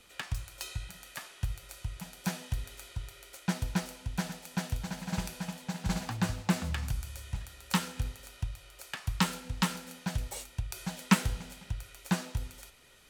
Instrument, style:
drum kit, latin